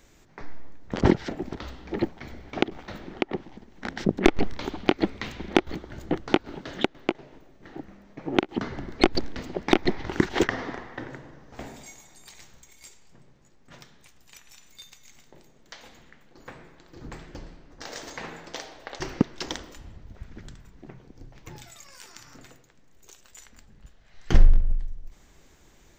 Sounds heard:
door open close, footsteps, keychain